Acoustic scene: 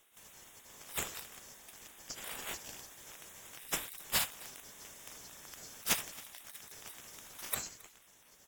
kitchen